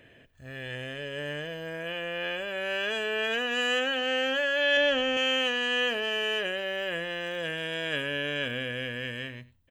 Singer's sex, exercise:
male, scales